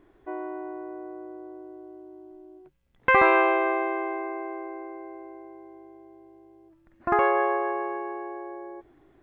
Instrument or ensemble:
electric guitar